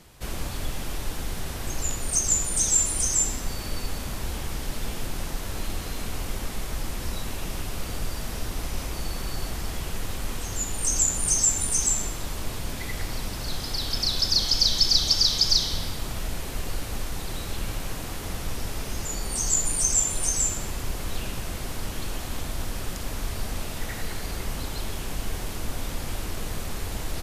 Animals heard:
American Robin, Black-throated Green Warbler, Blackburnian Warbler, Ovenbird